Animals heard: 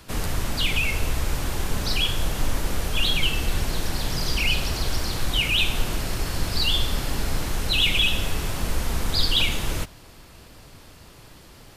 Ovenbird, Pine Warbler, Red-eyed Vireo